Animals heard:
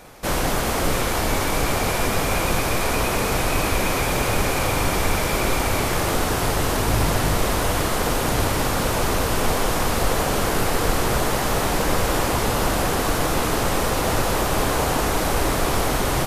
Northern Flicker